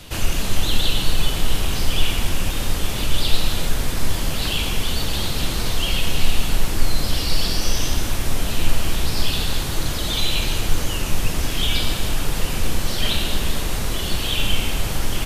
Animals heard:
Black-and-white Warbler, Black-throated Blue Warbler, Red-eyed Vireo